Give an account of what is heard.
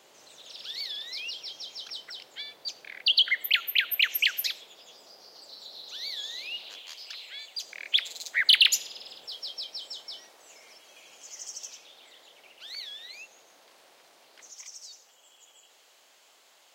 Spring pine forest ambiance recorded around 10am near Hinojos, S Spain. Nightingale, Serin and Chaffinch among other birds, soft wind on trees and some insects flying. The bird in this sample does not perform spectacularly (maybe because the weather was relatively cold all through May, with temperatures 10C lower than usual) and as a result it mixes nicely with the songs of the other bird species (as a rule Nightingales beat other species only too well, which I dislike). Sennheiser MKH30+MKH60 into Shure FP24 and Edirol R09 recorder.